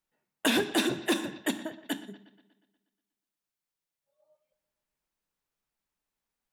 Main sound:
cough